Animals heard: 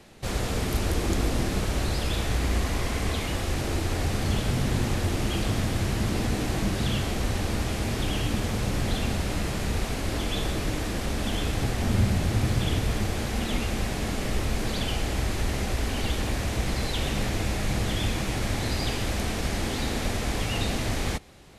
Red-eyed Vireo